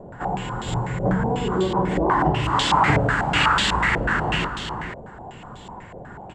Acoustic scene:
elevator